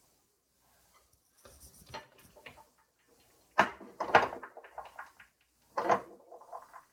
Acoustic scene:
kitchen